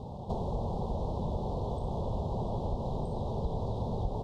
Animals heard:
Ovenbird